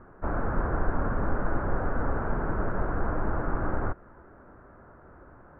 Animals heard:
Black-throated Green Warbler